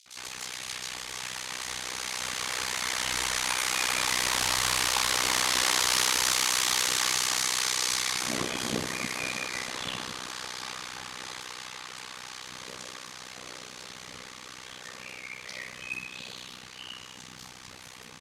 Stereo Street Soundscape + Rain After Storm
Recorded from my apartment, second floor. This is what followed the thunderstorm. A bit of rain, some typical street sounds...
bikes, ambience, rainstorm, nature, thunder, rain, field-recording, lightning, thunder-storm, city, rumble, weather, town